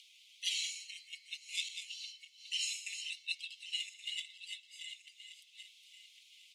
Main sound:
laughter